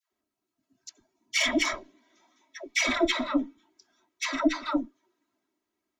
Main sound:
cough